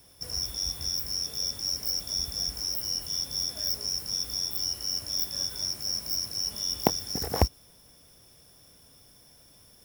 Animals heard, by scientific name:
Eumodicogryllus bordigalensis